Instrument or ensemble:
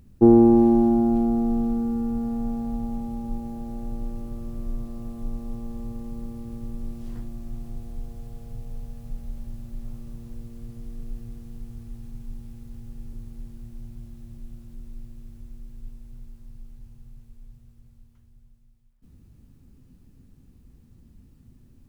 grand piano